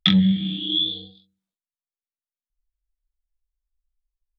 Digi hangman
slow revered pad
digital, fx